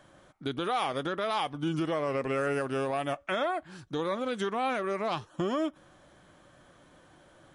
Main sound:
laughter